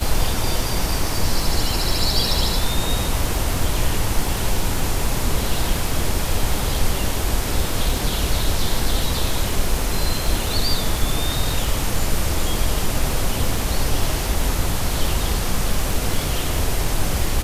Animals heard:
Black-capped Chickadee, Blackburnian Warbler, Eastern Wood pewee, Ovenbird, Pine Warbler, Red-eyed Vireo, Yellow-rumped Warbler